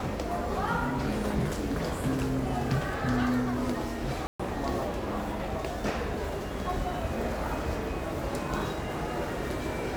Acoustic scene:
subway station